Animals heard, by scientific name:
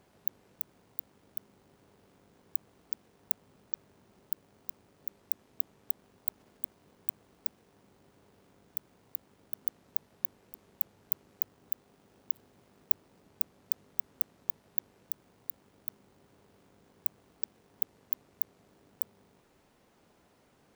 Cyrtaspis scutata